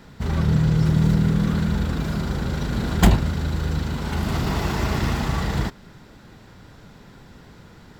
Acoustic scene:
street